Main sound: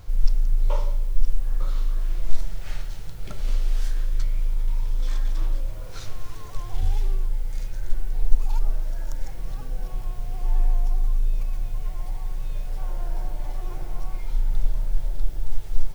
mosquito